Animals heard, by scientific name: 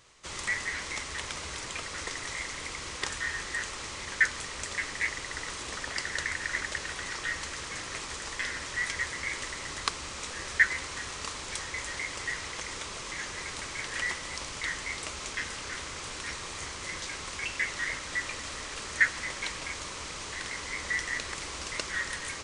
Boana bischoffi, Sphaenorhynchus surdus